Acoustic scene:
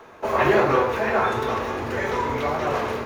crowded indoor